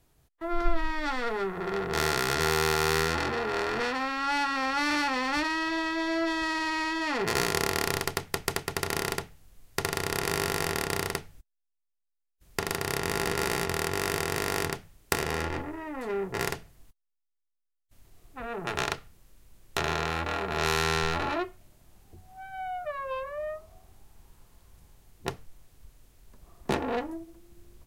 squeay creaking door
close-door, field-recording, open-door